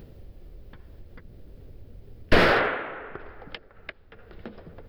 Bomb kl
A loud explosion. made by popping a little trick noisemaker by the mic and slowing it down
bang, bomb, boom, explosion, loud